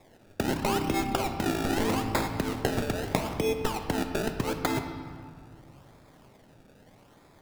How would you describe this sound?
120 happy-techno
Happy melodic light drums electronic synth loop (120 bpm)